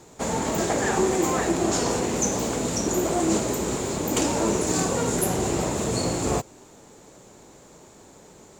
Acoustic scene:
subway station